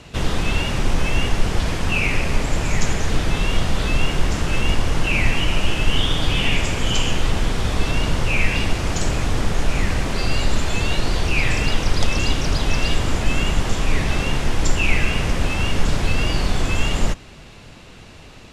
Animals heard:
Black-capped Chickadee, Eastern Wood pewee, Ovenbird, Red-breasted Nuthatch, Scarlet Tanager, Veery